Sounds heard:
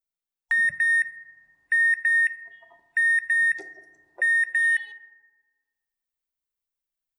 alarm